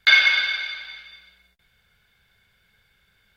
Metal hit
This is sound of something impacting metallic subject. Can use in games and other stuff. Made it in FL studios.